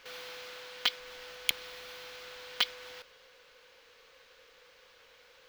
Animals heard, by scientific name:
Leptophyes punctatissima